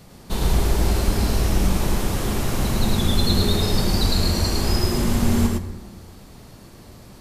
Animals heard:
Ovenbird, Winter Wren